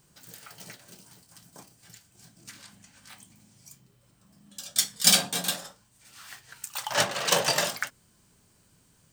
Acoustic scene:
kitchen